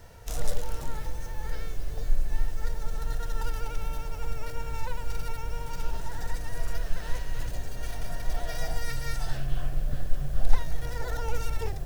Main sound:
mosquito